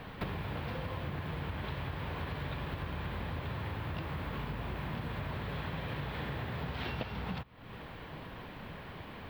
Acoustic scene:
residential area